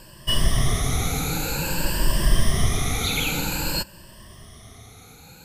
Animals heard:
Hermit Thrush, Red-eyed Vireo